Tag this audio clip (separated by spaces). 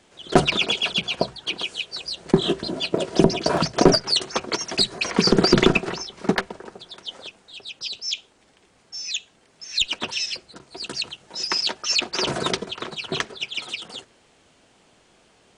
bird cheep chick animal box